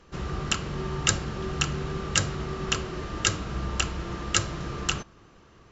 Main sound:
valve